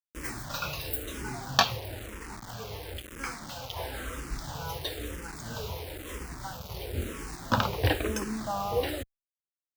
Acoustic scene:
restaurant